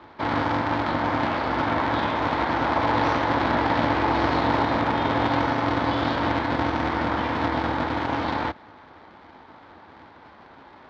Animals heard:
Black-capped Chickadee, Gray Catbird